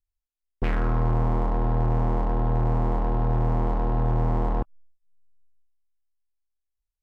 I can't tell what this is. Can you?
SW-PB-bass1-Eb1
This is the first of five multi-sampled Little Phatty's bass sounds.